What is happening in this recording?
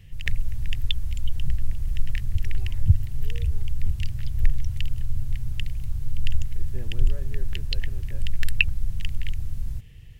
Underwater recording in a pond during a light rain at Mayfield Park in Austin, TX